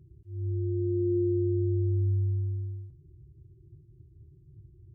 slobber bob F
Multisamples created with Adsynth additive synthesis. Lots of harmonics. File name indicates frequency. F
bass, metallic, additive, synthesis